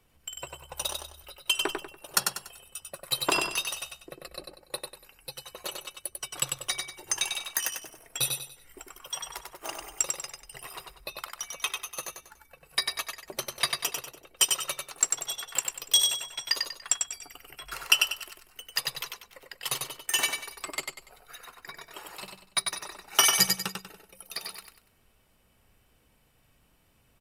glass rattle
This sound was recorded as foley to replace sound of taking christmas decorations from box. There is bunch of glasses (and wineglass) in a carton which were shuffled gentle.
Recorded with NADY TCM-1050 mic plugged in Mbox Mini